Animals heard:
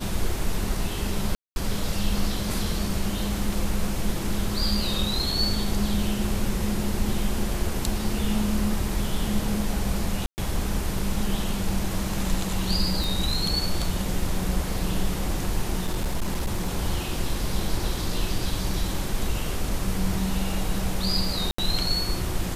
Eastern Wood pewee, Ovenbird, Red-eyed Vireo